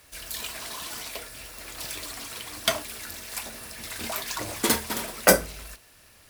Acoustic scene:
kitchen